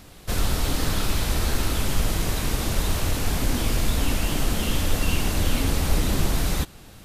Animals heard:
Scarlet Tanager